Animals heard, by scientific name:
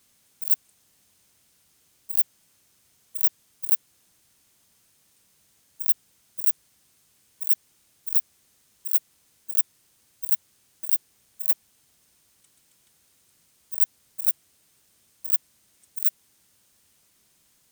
Tessellana orina